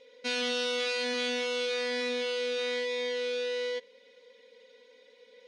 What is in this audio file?
Dist Chr Brock 2strs 12th up
Fretted 12th fret on the B (2nd) string and the 14th fret on the E (1st) string. Up strum.